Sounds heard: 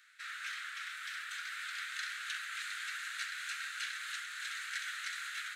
boat and water vehicle, vehicle